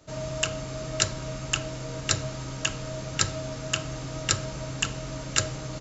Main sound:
valve